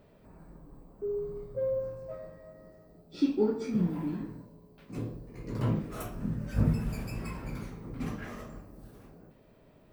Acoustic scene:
elevator